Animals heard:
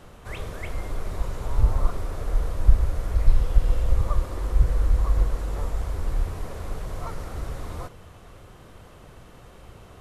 Canada Goose, Northern Cardinal